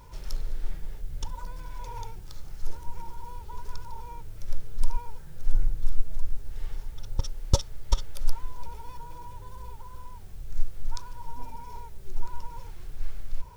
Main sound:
mosquito